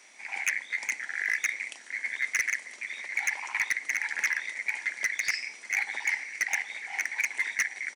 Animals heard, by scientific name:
Boana raniceps, Dendropsophus minutus